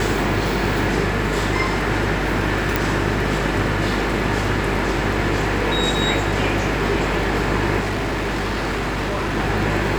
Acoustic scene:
subway station